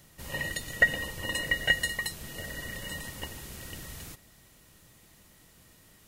marbles - rolling around 33cm ceramic bowl - 1 large marble 04
Rolling a large marble around a 33cm diameter ceramic bowl.
bowl, ceramic, ceramic-bowl, glass, marble, marbles, roll, rolled, rolling